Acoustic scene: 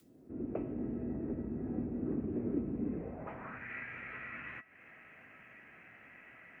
cafe